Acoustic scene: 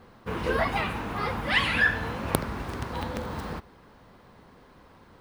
park